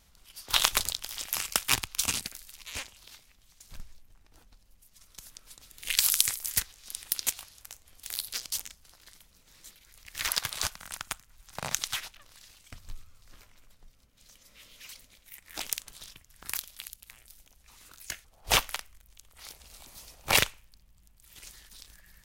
breaking bones
Sweet red peppers recorded using a RODE NT2-A condenser microphone into a Focusrite Scarlett 2i2 audio interface.
Perfect for horror/fighting scenes.
bone, bones, break, breaking, death, flesh, gore, horror, kill, peppers, vegetable